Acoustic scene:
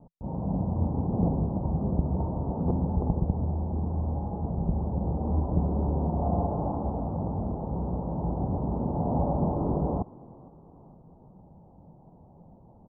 street